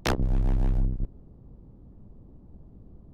Analog Drum Kit made with a DSI evolver.